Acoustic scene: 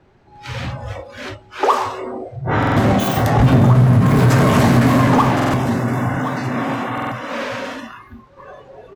elevator